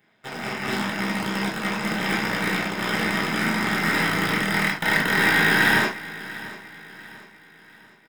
scratch.long.05
daxophone, friction, idiophone, instrument, wood